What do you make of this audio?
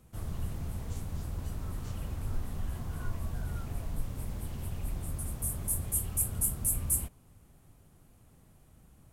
Newport Lakes, summer morning
A summer morning field recording at Newport Lakes Reserve, a former bluestone quarry and rubbish tip in the Western Melbourne suburb of Newport. The area is now a vast suburban park with a native nursery and twin human-made lakes, popular with many species of birds and people.
This recording was made using a Sony PCM-M10 recorder's built-in omnidirectional stereo microphones.
It was taken on January 15 2011 at 8.30am, on unceded Boon Wurrung land, part of the Eastern Kulin nations. I acknowledge the sovereignty of the traditional owners and pay my respects to their elders and all First Nations people.
ambiance, ambience, atmos, australia, birds, boon-wurrung, field-recording, insects, melbourne, naarm, nature, newport, newport-lakes